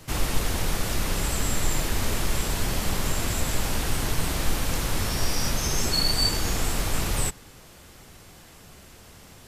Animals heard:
Black-throated Green Warbler, Golden-crowned Kinglet